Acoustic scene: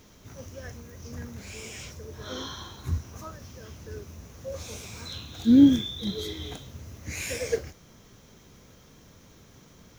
park